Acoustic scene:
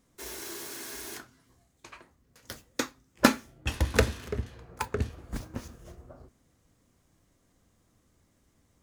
kitchen